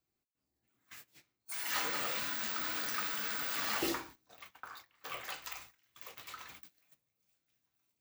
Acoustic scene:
restroom